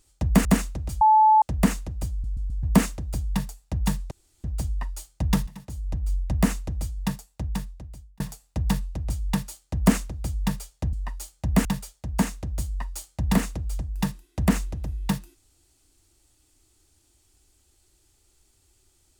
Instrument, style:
drum kit, rock